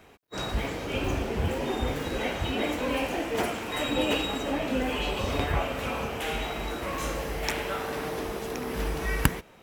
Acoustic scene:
subway station